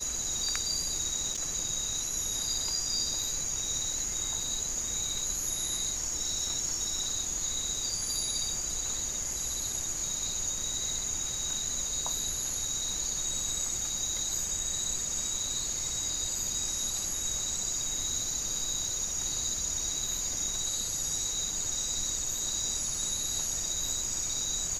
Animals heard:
Hauxwell's Thrush